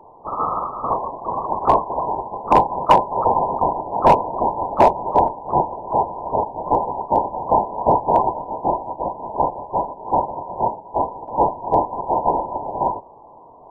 My Baby s Beat Record - Fetal Heart Monitor App-o6
Baby heartbeat sound made by using my baby beats app and tapping my phones microphone rapidly making it sound like a baby's heart in the womb.